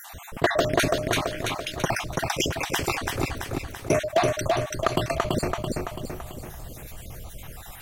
Recorded with Minidisc and stereo in ear mics in my livingroom.